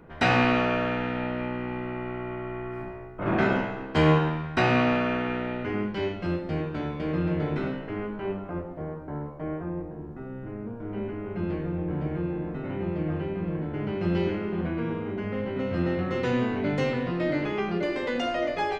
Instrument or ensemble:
solo piano